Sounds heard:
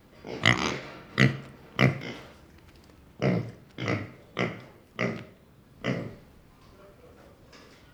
livestock and farm animals and working animals, animal